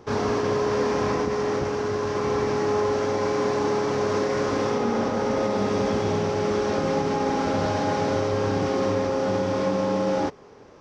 Ship Crane
This recording made with my mobile's mic. It was recorded inside the crane of a ship.
Field, Greece, Port, Recording, Ships